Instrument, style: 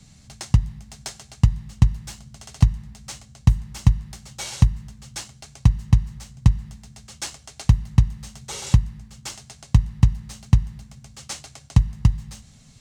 drum kit, funk